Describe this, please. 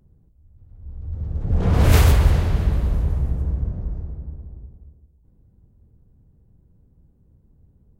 Jumpscare sound/buildup
A sound to use in a game
Made with Native Instrument's Rise And Fall plugin
scary, dark, creepy, tension, jumpscare, horror, suspense